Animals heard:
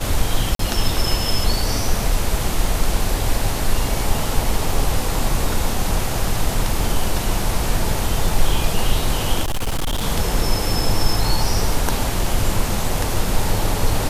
American Robin, Black-throated Green Warbler